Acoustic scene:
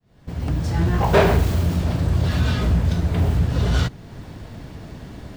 restaurant